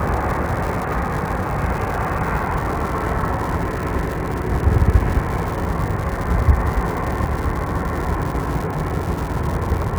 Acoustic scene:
street